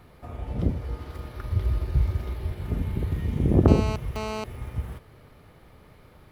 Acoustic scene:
residential area